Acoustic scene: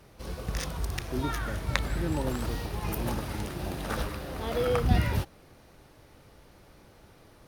park